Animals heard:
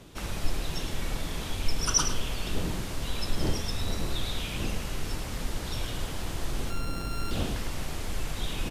Blue-headed Vireo, Eastern Wood pewee, Unknown Mammal